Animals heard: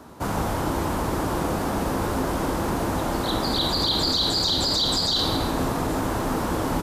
Ovenbird